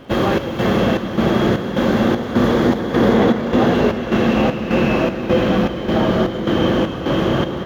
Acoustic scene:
subway